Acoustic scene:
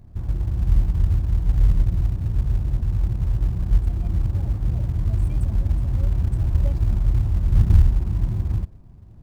car